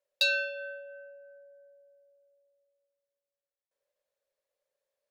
Giant Primark Prosecco Glass 1
Giant Primark Prosecco Glass (launched in AW 18) 750ml glass.
Recorded using Rode NTK and Audient id22 mic pre. Low pass swept and XNoise applied.
Enjoy!